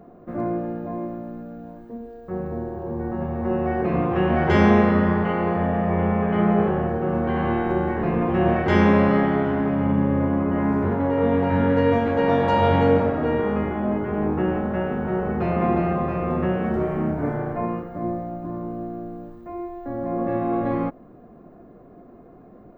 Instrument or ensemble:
solo piano